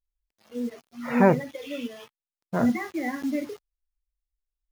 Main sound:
sneeze